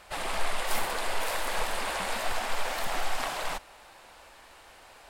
A walk / Paseo
Awaking in the nature, walking with my dog, discovering our footstep sounds on different ground… then the river, the water… birds beginning chanting and an old truck sounds far away.
Despertando en la naturaleza, dando un paseo con mi perro, descubriendo el sonido que producen nuestros pasos en distintos suelos… entonces llegamos al río, el agua… los pájaros comienzan a cantar y el sonido de un viejo camión se oye en la lejanía
Recorder: Tascam DR40 (internal mics – XY position – with windshield)
campo, pasos, naturaleza, tascam-Dr-40, phonography, montaa, cazorla, footsteps, walk, perro, nature, dog, paseo, field-recording, recorder